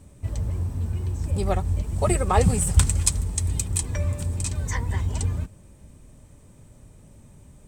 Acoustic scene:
car